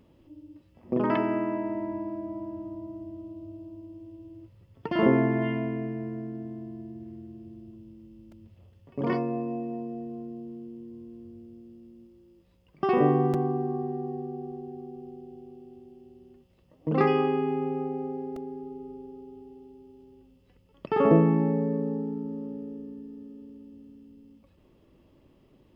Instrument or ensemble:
electric guitar